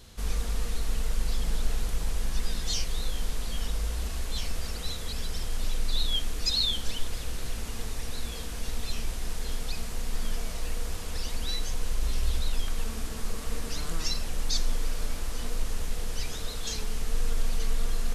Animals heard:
Hawaii Amakihi